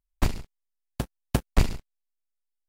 Piggy Bank 0bject count3
~ A fake little baby piggy bank shaking LOOP HITS!
synthesized, electric